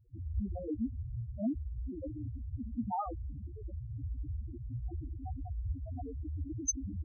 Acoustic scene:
crowded indoor